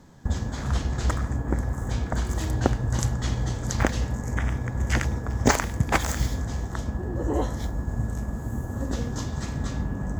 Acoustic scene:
park